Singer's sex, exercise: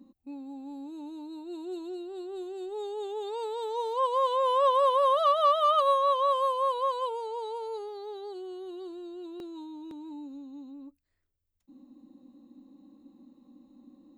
female, scales